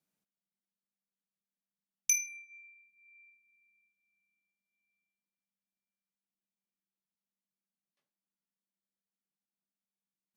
Pipe-chimes-D6-raw
Samples takes from chimes made by cutting a galvanized steel pipe into specific lengths, each hung by a nylon string. Chimes were played by striking with a large steel nail.